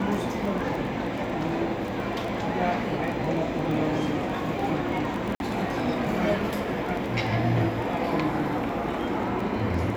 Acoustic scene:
cafe